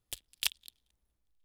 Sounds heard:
crack, crushing